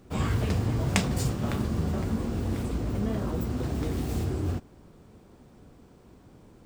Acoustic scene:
subway